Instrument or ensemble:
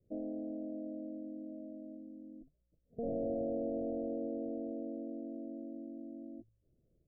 electric guitar